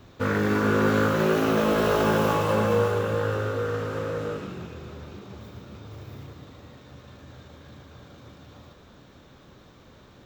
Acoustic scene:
residential area